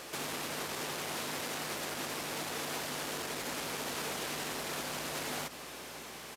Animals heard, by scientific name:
Leptophyes calabra